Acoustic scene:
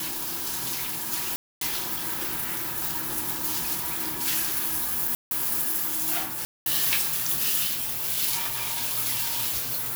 restroom